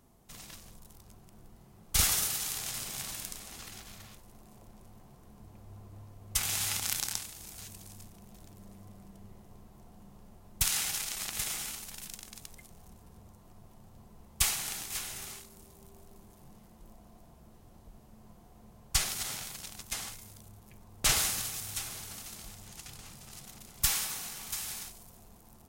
Single drops of water hitting a red hot frying pan. Some drops were let sizzle in the center of the pan. Others drops skittered, rolling off the edge of the pan while holding it upside down.
Recorded with an Audio Technica ShotGun Mic.
This is my first set of many recordings I plan to upload. In the future, I'll be more conscious of subtle sounds creeping in through the open window ;) The extraneous sounds in these recordings are minimal background noise I noticed after the recording. I'll search for tips on recording w/ shotgun mic and shoot for more pure sound for next upload.
water, hiss, boil, noise, snare, sizzle, beat